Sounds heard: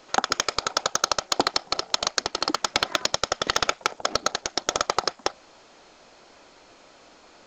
mechanisms